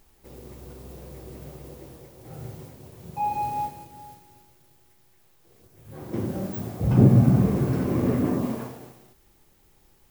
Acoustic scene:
elevator